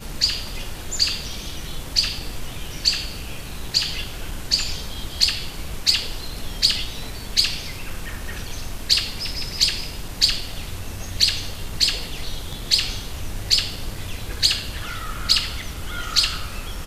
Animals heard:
American Crow, American Robin